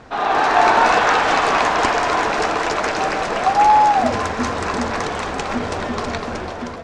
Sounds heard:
crowd, human group actions